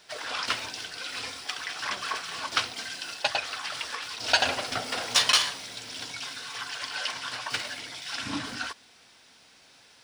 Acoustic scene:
kitchen